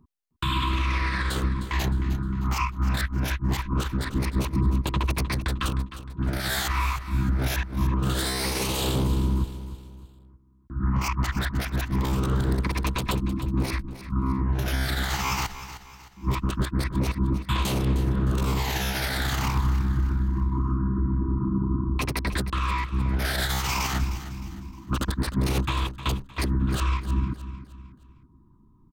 Another recording transformed in Audacity and played around with in Harmor. Sounds like a wild alien animal or a monster.